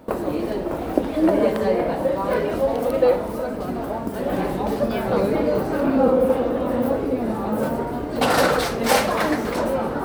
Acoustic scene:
crowded indoor